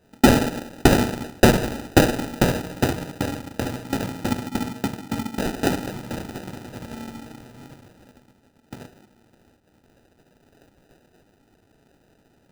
large fitball bouncing along hallway. Audiotechnica BP4025 into Sound Devices Mixpre-3.